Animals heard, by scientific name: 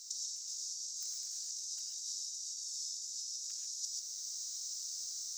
Megatibicen dealbatus